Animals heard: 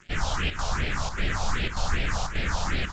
Red-eyed Vireo